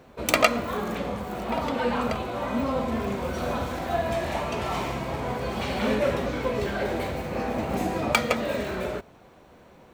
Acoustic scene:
restaurant